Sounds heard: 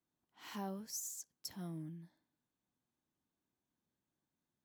female speech and woman speaking, speech, human voice